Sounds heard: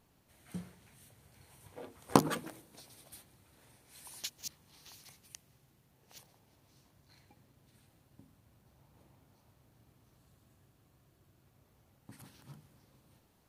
footsteps